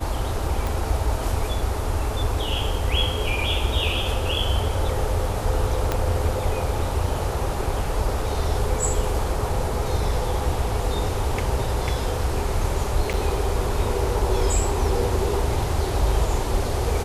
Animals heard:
Scarlet Tanager, unidentified bird